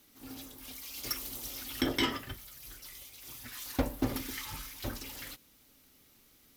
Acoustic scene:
kitchen